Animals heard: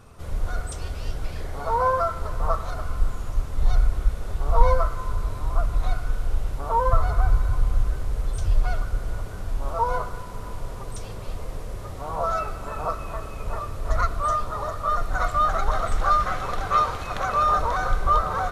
American Crow, Canada Goose, Red-bellied Woodpecker, Tufted Titmouse